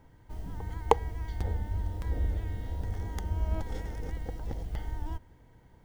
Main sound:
mosquito